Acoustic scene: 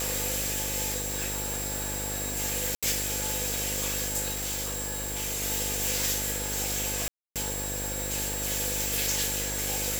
restroom